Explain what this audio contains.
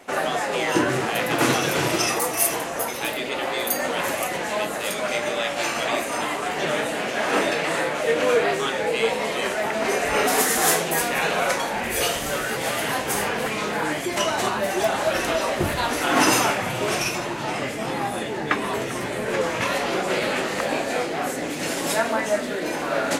restaurant amb busy noisy
Busy lunchtime at a popular NYC restaurant. Bright and lively. Recorded on Olympus LS-10
ambiance, atmosphere, busy, loud, restaurant